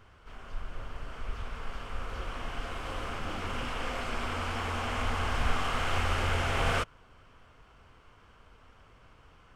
truck real peterbilt delivery slow speed throaty winter harsh
delivery, harsh, peterbilt, real, slow, speed, throaty, truck, winter